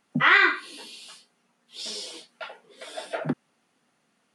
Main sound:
sniff